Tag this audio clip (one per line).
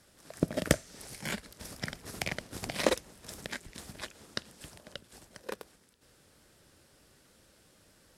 dog
monster
chew
crunch